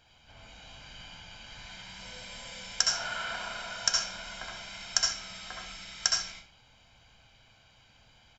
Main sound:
valve